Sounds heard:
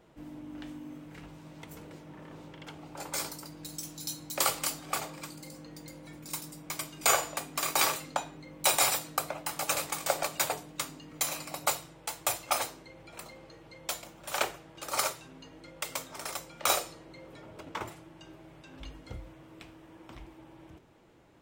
cutlery dishes, footsteps, microwave, phone ringing, wardrobe drawer open close